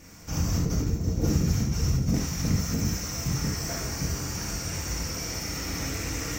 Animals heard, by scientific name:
Graptopsaltria nigrofuscata